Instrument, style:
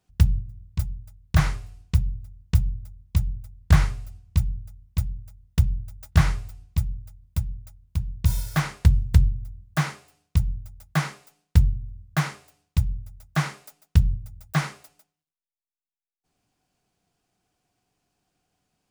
drum kit, rock